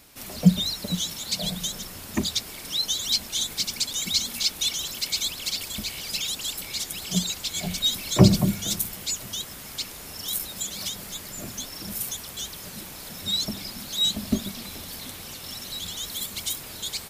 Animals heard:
Red-billed Firefinch